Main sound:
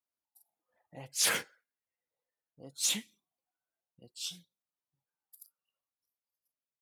sneeze